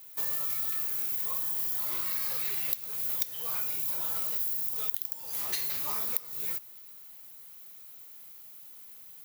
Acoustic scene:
restaurant